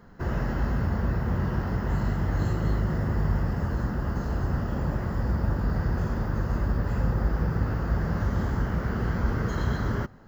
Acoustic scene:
residential area